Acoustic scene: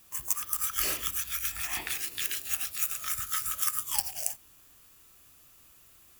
restroom